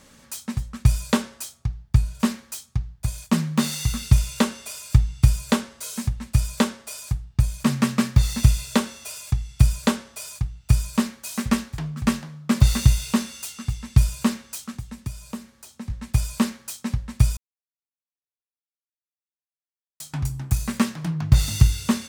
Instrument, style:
drum kit, jazz